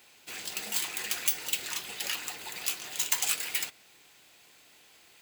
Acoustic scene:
kitchen